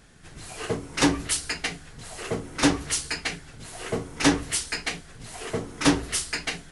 Recording of a 1970's model of a foil ribbon machine, used to create 1st, 2nd, 3rd, place ribbons, etc... Nice untouched mechanized, industrial sound
air, bang, continuum-4, industrial, mechanical, metal, sound-museum, steam